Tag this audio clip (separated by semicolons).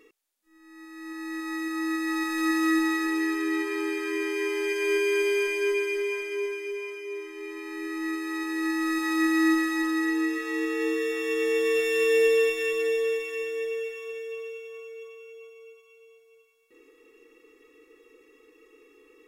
ambience; ambient; atmosphere; background; background-sound; cinematic; dark; deep; drama; dramatic; drone; film; hollywood; horror; mood; movie; music; pad; scary; sci-fi; sfx; soundeffect; soundscape; space; spooky; suspense; thiller; thrill; trailer